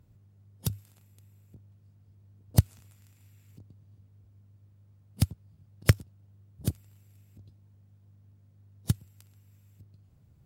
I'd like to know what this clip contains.
Lighting a lighter (regular, not zippo).